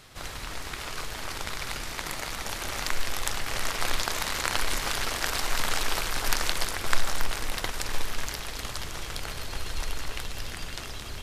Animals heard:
Eastern Wood pewee, Red-breasted Nuthatch, Winter Wren